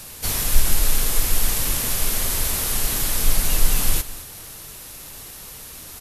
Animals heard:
Hawaii Amakihi